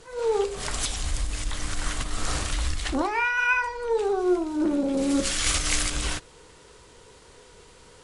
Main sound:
cat meow